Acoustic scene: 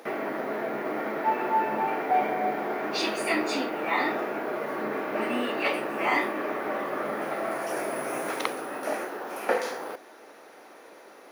elevator